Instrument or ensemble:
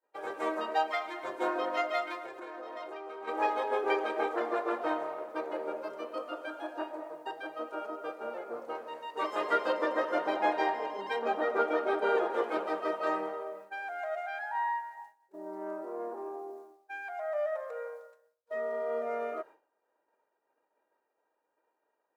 wind octet